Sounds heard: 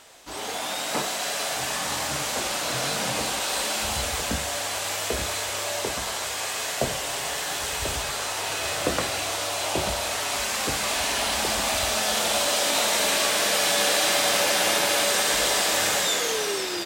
footsteps, vacuum cleaner